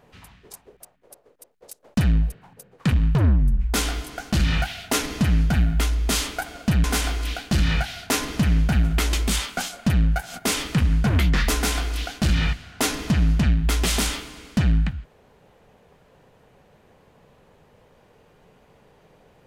casper 102bpm
A beat with flutter and a 'beep' that somehow reminds me of a ghost.--This is Casper, the little celebration ghost that brightens your day when download hits 100 OK?Imagine what he'll do when we get to one K?
bass, break, beat, going, snare, phat